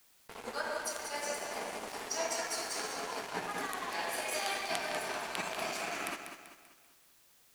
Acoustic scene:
subway station